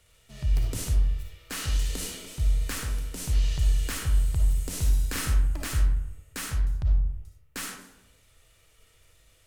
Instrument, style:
drum kit, funk